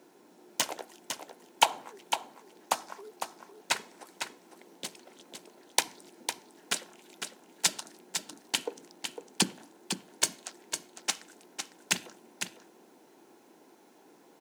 Multiple hits to a orange with a crowbar. Used for flesh smashing sound effect.